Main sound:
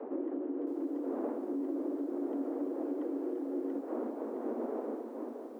car